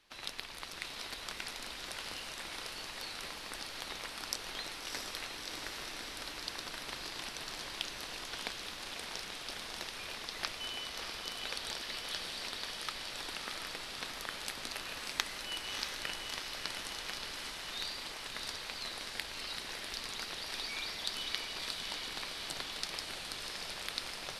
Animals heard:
Apapane, Hawaii Amakihi, Iiwi